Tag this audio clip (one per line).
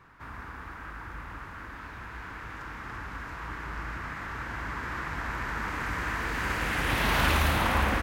ambiance
ambience
autumn
binaural
city
field-recording
moscow
suburban
traffic